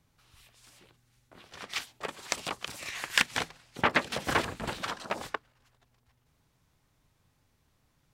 a recording of flipping through pages of a book and a leaflet.